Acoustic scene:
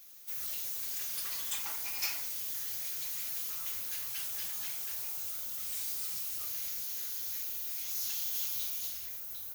restroom